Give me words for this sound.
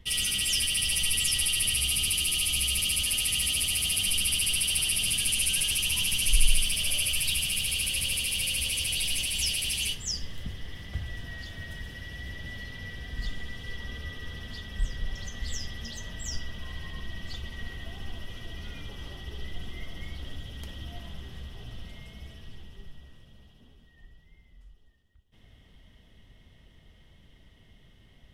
FR.CTC.08.CoyuyoS.003.B
intense cicada (Quesada Gigas) ambience
zoomh4, noise, barking, cicadas, sound, field-recording, catamarca, argentina, nature, dog, summer, insects, ambience